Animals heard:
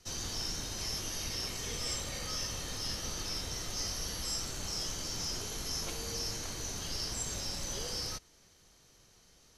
Amazonian Motmot, Undulated Tinamou, White-winged Becard, unidentified bird